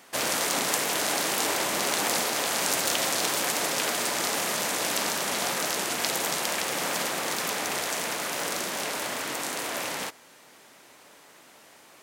sudden heavy shower falling on concrete floor